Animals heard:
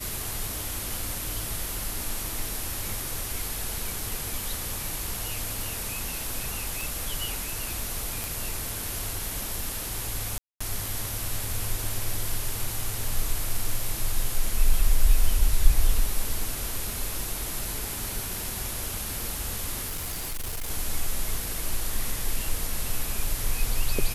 Chinese Hwamei, Hawaii Amakihi